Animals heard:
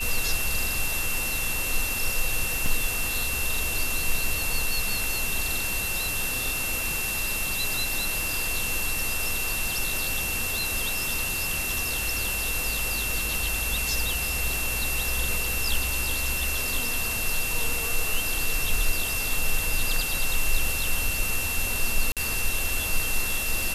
Eurasian Skylark, Hawaii Amakihi